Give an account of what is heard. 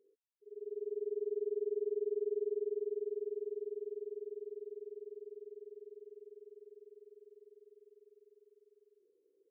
wine glass vibrato creepy